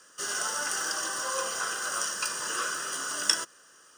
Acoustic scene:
restaurant